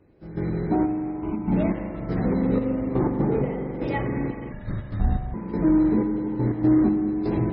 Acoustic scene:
crowded indoor